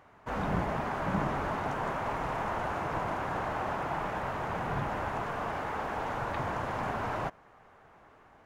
full thuderstorm
Full thunderstorm which is clean with no distortion and close to peak level. Multiple loud claps and rumbles. - Recorded with a high quality mic direct to computer.